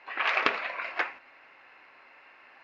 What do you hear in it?
cardboard-wrinkling
Cardboard wrinkling. Visit the website and have fun.
cardboard, wrinkle, wrinkles, wrinkling